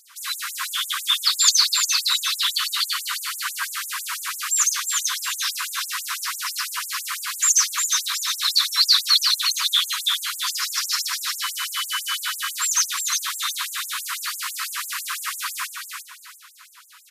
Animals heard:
Dusky Flycatcher, Green-tailed Towhee, Mountain Chickadee, Mountain Quail